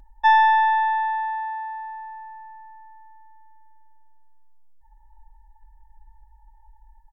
Celtic Harp -A5
All sounds are created with the pluck-.function of audacity.
I modified the attack phase, changed some harmonics with notch-filter and
Lowpass.
For the pluck noise I used a bandpass- filtered white noise.
Ethnic, Celtic-Harp, Koto, Plucked, Harp